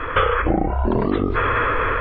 demonic spell
snarl growl monster noise demon demonic scary eerie alien
alien, demon, demonic, eerie, growl, monster, noise, scary, snarl